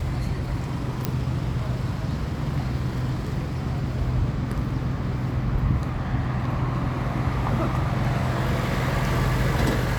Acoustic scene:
street